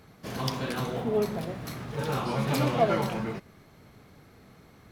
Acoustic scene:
crowded indoor